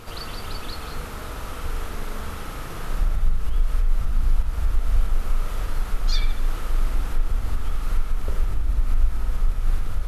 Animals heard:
Hawaii Amakihi